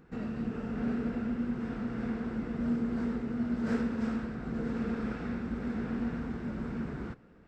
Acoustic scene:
subway